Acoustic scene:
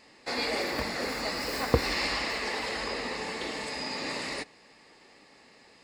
subway station